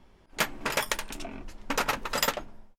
Tools Clank 03
wrench, field-recording, clank, tools